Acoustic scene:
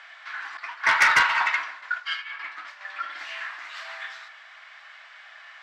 restroom